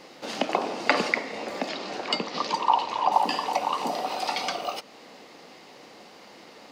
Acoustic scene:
restaurant